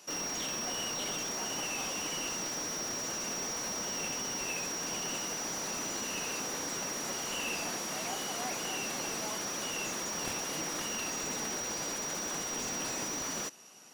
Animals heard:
Kikuyu White-eye